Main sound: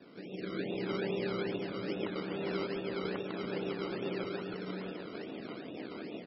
valve